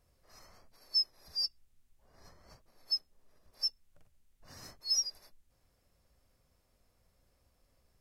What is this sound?
Dish soap whistle
Whistling noise produced by squeezing a half-filled plastic bottle of dish soap. Recorded using a Roland Edirol at the recording studio in CCRMA at Stanford University.
aip09, air, bottle, cap, soap, whistle